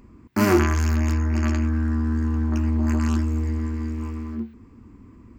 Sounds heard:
musical instrument, music